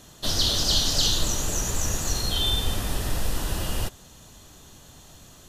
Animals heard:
Black-and-white Warbler, Ovenbird, Wood Thrush